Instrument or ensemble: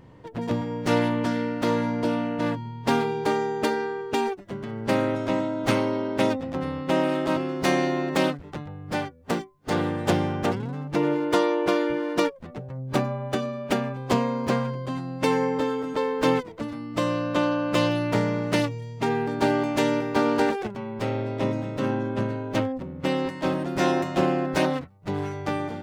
acoustic guitar